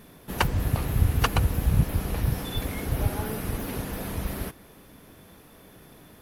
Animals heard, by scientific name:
Yoyetta spectabilis